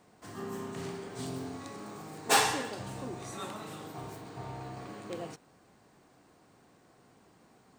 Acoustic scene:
cafe